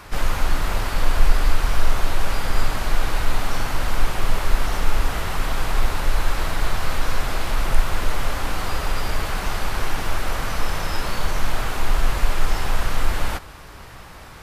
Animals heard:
Black-throated Green Warbler